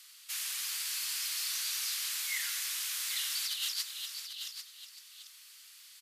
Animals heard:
Chestnut-sided Warbler, Ovenbird, Veery